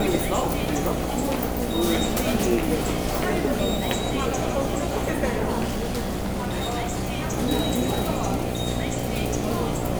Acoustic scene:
subway station